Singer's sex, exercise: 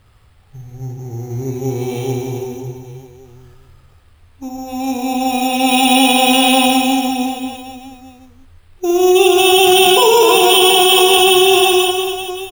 male, long tones